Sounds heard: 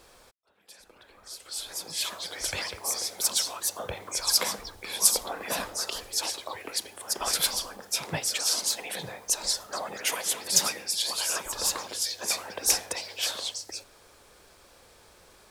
whispering, human voice